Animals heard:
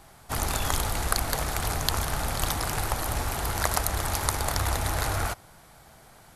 Blue Jay